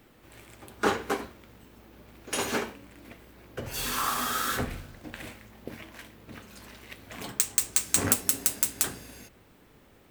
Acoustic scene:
kitchen